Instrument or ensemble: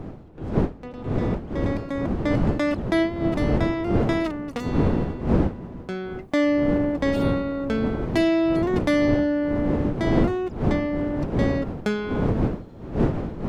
acoustic guitar